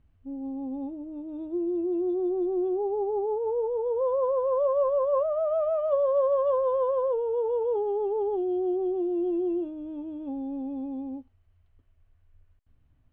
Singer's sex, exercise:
female, scales